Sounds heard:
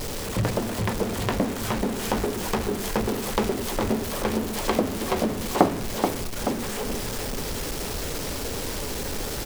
run